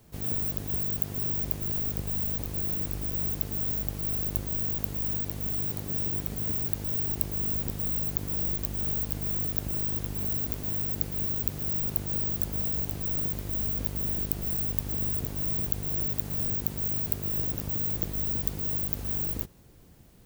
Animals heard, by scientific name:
Isophya kraussii